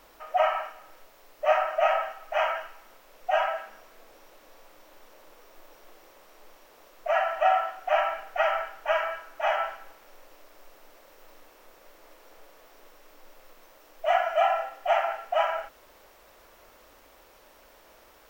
dog barking1
bark, barking, dog, dogs, pet